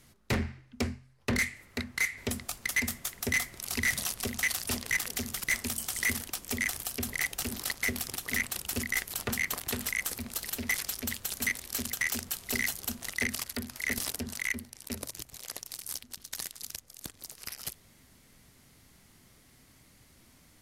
TCR soundscape MFR cyrielle-tadeg
French students from La Roche des Gr&es; school, Messac used MySounds to create this composition.